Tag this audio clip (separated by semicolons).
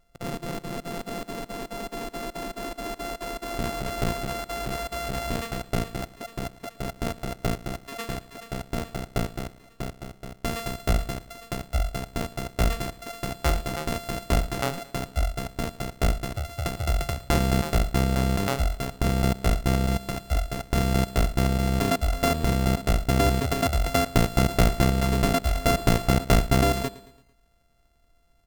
effect; fx; phase; sound; soundboard; sound-effect